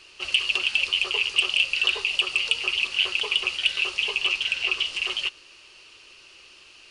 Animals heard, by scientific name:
Boana faber, Physalaemus cuvieri, Scinax perereca, Sphaenorhynchus surdus